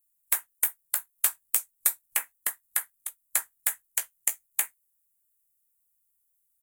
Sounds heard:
clapping, hands